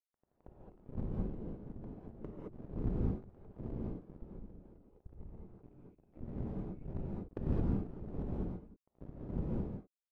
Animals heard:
Iiwi, Red-billed Leiothrix